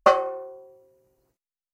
Metal Timbale left open 032
home, god, kit, trash, garage, real, conga, timbale, drum, record